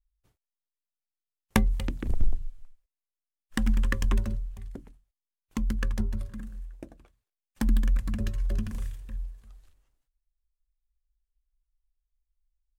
Studio recording of an apple being dropped on concrete and rolling a bit.
GEAR:
Oktava MK-012
Orion Antelope
FORMAT: